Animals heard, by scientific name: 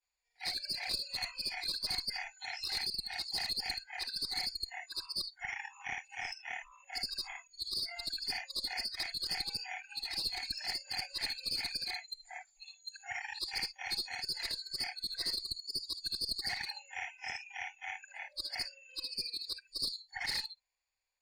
Boana raniceps, Dendropsophus nanus, Leptodactylus podicipinus, Physalaemus albonotatus, Scinax fuscovarius